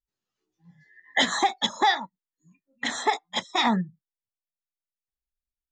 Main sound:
cough